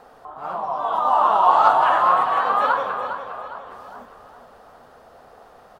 Group of people saying "awwwwww"
According to the urban dictionary: "Awwww" is used to express a sentimental reaction to warm fuzzy experiences. (The number of W's at the end is arbitrary, but at least two or three normally occur in this word.) Also used as an expression of sympathy or compassion.
Sony ECM-99 stereo microphone to SonyMD (MZ-N707)
crowd, group, human, sympathy